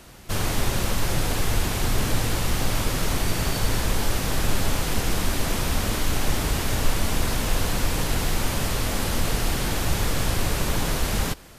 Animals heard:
Black-throated Green Warbler